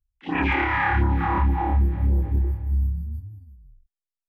Time Travel
A sci-fi sound I made by heavily processing an extremely fast drumloop in FL Studio.